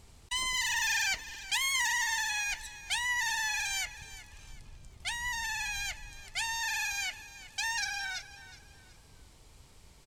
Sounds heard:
bird, wild animals, animal